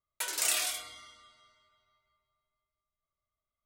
Sample of marimba resonance pipes stroked by various mallets and sticks.